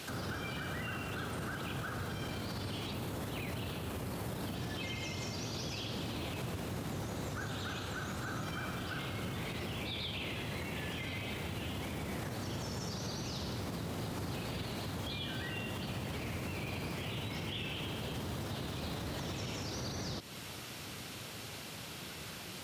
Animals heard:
American Crow, Black-and-white Warbler, Blue Jay, Chestnut-sided Warbler, Eastern Wood pewee, Red-eyed Vireo, Wood Thrush